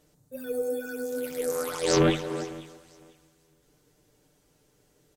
HITS & DRONES 09
broadcasting, Fx, Sound